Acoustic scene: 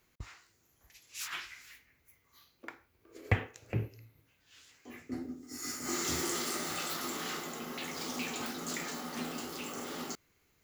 restroom